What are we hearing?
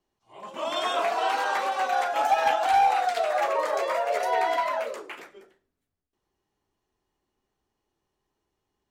Recorded inside with a group of about 15 people.